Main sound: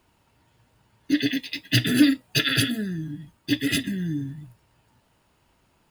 throat clearing